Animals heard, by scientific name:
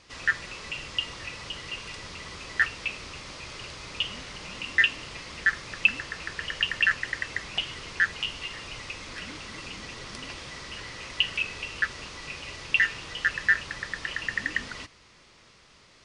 Boana bischoffi, Leptodactylus latrans, Sphaenorhynchus surdus